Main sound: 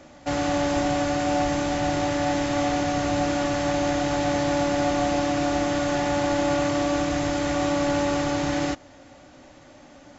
fan